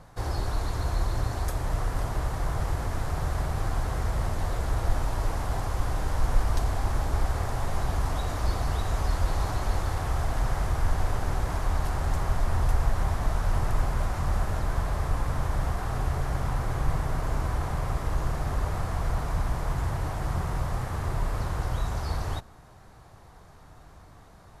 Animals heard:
American Goldfinch